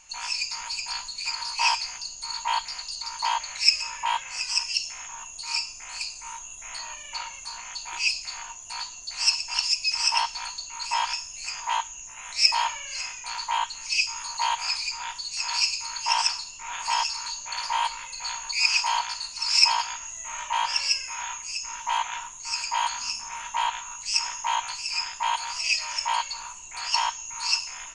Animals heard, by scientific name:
Dendropsophus minutus, Dendropsophus nanus, Physalaemus albonotatus, Scinax fuscovarius